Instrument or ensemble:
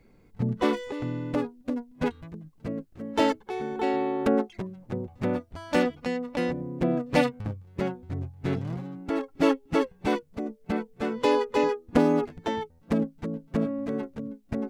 acoustic guitar